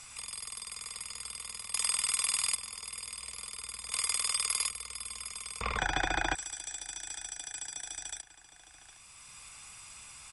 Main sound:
alarm